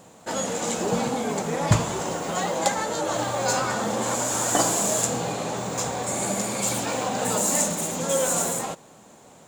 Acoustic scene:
cafe